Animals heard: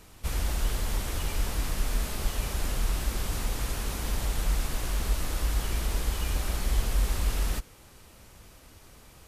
American Robin